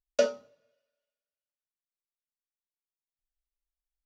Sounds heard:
cowbell, bell